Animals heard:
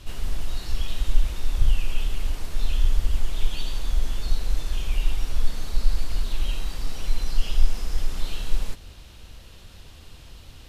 Eastern Wood pewee, Red-eyed Vireo, Winter Wren